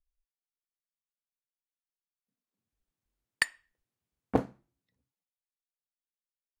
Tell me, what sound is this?
tapping with beer 3
Tapping with two glasses of beers.
Czech, Panska, PanskaCZ